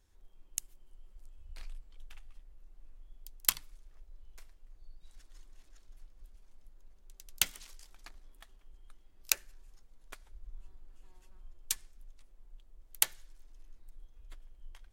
SNAP SMALL BRANCHES AND STICKS
Snapping small branches and sticks. Tascam DR100 MkII. Sennheiser ME66.
forest, woods, branches, sticks, break, branch, stick, tree, snap